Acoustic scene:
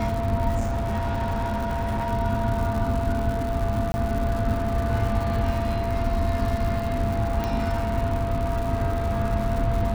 bus